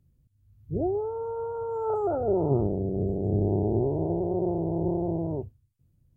Cat Howl/Growl (2)
A hasty recording of a cat growling/howling at a rival for territory.
cats, growls, howl, animals, pet, growl, pets, growling, angry, cat, feline, animal